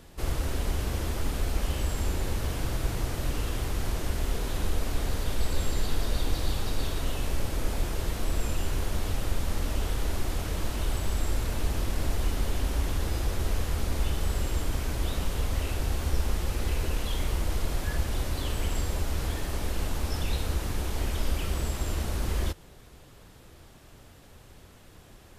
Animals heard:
Hermit Thrush, Ovenbird, Red-eyed Vireo